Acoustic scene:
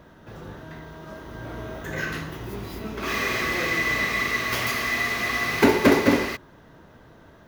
cafe